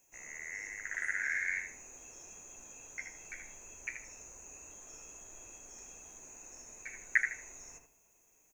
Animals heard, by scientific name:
Pithecopus azureus